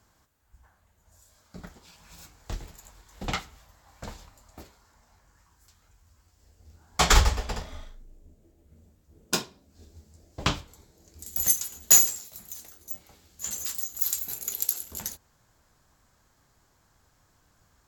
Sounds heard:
door open close, footsteps, keychain, light switch